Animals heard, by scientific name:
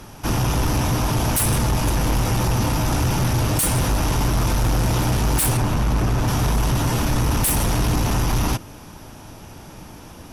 Microcentrum rhombifolium